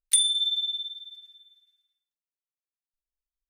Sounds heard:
bicycle bell, bicycle, vehicle, alarm, bell